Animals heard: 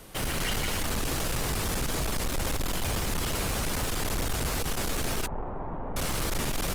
American Robin, Steller's Jay, Townsend's Warbler